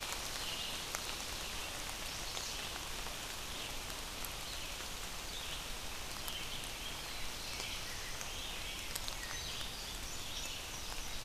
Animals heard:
American Robin, Black-throated Blue Warbler, Indigo Bunting, Red-eyed Vireo, Rose-breasted Grosbeak